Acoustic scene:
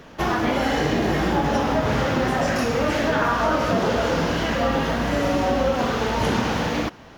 restaurant